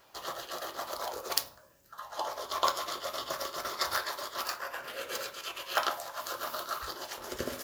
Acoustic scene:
restroom